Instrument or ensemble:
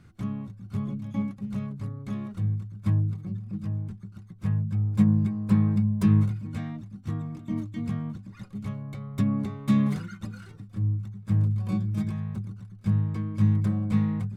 acoustic guitar